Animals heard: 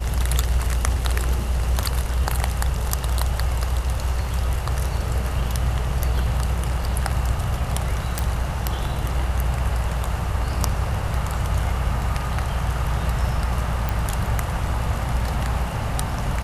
Gray Catbird